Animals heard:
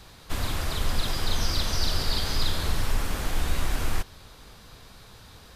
Louisiana Waterthrush, Ovenbird